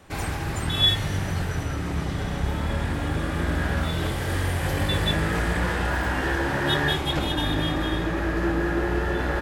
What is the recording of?
Autorickshaw ride Mumbai
Sounds recorded from roads of Mumbai.
field-recording, Mumbai, India, road